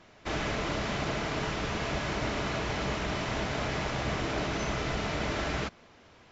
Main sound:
fan